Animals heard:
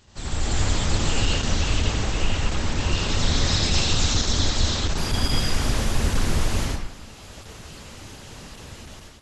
Black-capped Chickadee, Black-throated Green Warbler, Great Crested Flycatcher, Ovenbird